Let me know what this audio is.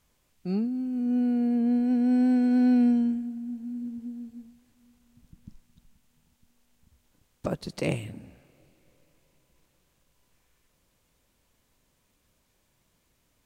Ambience FX2
ambience, ambient, atmos, atmosphere, atmospheric, background, background-sound, soundscape, white-noise